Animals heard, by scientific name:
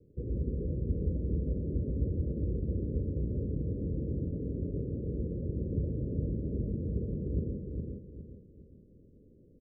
Eumodicogryllus bordigalensis